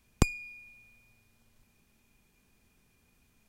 Recording of me plucking the strings on the headstock of my cheap Rogue guitar. Recorded direct to PC with a RadioShack clip on condenser mic.
pluck, guitar, headstock, electric, string